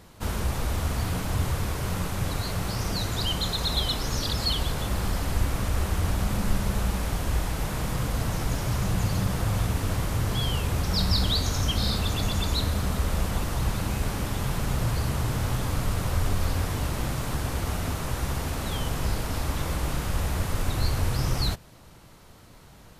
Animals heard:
Dusky Flycatcher, Fox Sparrow, Wilson's Warbler